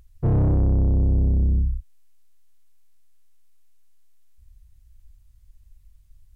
made with vital synth
808, bass, beat, drum, hard, kick